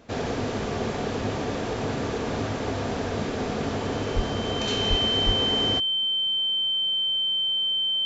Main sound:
fan